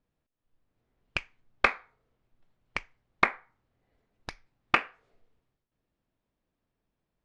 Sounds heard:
clapping, hands